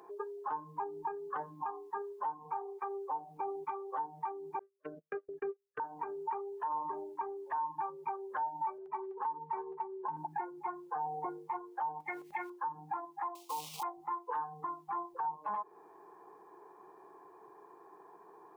lacky box3
Recorded from a little 'lacky box' I made from a cardboard box and a few elastic bands.
string, riff, home-made, elastic